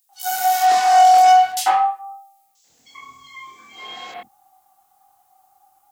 A rusty space hatch that closes. There were three sounds used to make this. Thanks for you sounds guys! Good night!